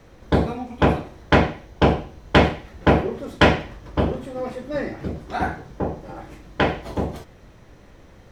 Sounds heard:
hammer, tools